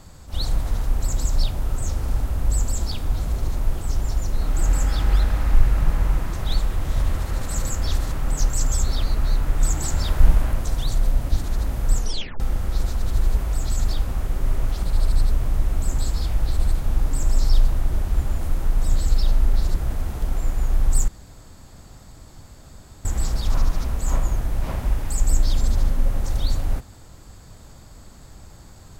0071 Birds and truck
Birds, truck starting and traffic
20120116
birds, korea, seoul, truck